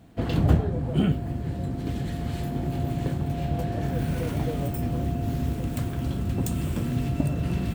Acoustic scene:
subway